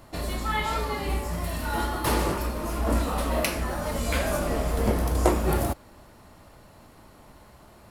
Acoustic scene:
cafe